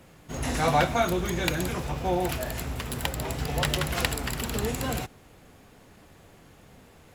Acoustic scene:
crowded indoor